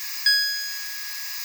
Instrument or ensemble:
clavisynth